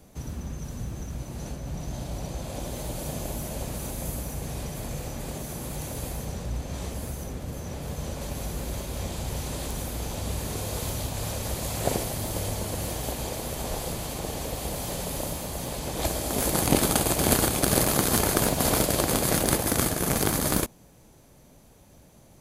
raw cheesyfireworks
Fireworks recorded with Olympus DS-40 on New Year's eve 2009.